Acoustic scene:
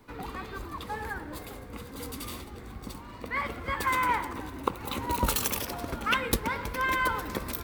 park